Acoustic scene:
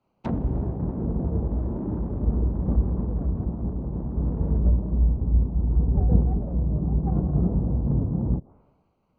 street